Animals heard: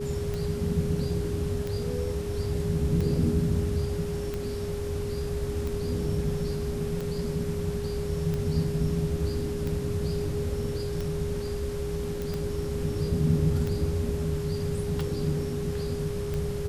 unidentified bird